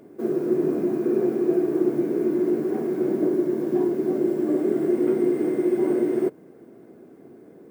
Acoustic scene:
subway